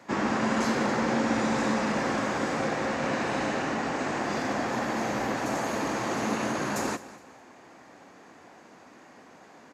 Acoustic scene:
residential area